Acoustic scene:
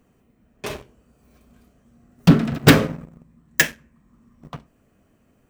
kitchen